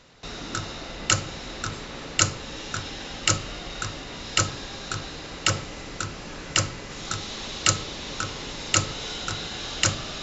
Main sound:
valve